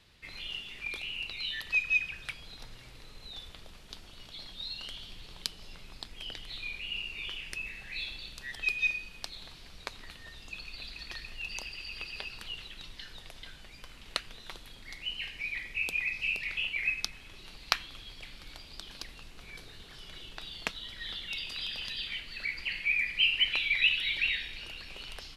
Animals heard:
Apapane, Hawaii Amakihi, Iiwi, Red-billed Leiothrix